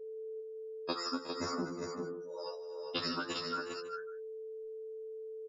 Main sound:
cough